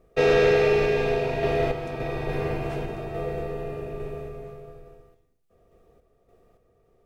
cymb lowgog
a percussion sample from a recording session using Will Vinton's studio drum set.
cymbal, studio, gong, hi, crash, percussion